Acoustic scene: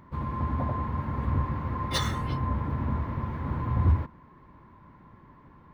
car